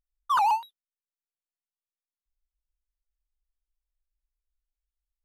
A retro video game menu sound effect. Played when the player selects an option.